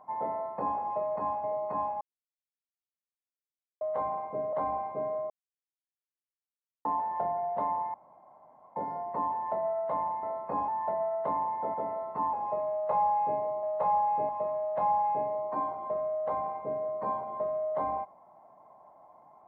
Dark loops 014 piano 80 bpm
80, 80bpm, bass, bpm, dark, loop, loops, piano